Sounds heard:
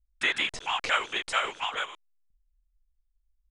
whispering, human voice